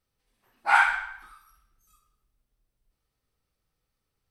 bark yelp dog small int
bark, dog, int, small, yelp